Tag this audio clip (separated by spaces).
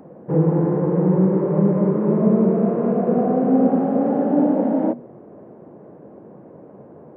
alarm ambulance apocalypse creepy distance haunting scary siren sound spooky unsettling